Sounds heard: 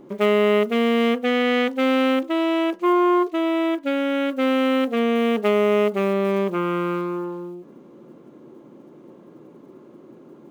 wind instrument and woodwind instrument, musical instrument, music